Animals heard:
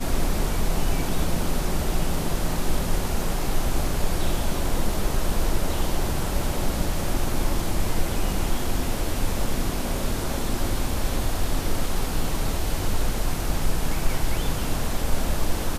Blue-headed Vireo, Swainson's Thrush